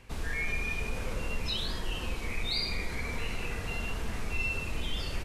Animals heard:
Iiwi, Red-billed Leiothrix